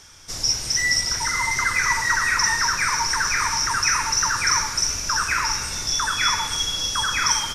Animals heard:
Amazonian Grosbeak, Black-faced Antthrush, Buff-breasted Wren, Hauxwell's Thrush, Thrush-like Wren, unidentified bird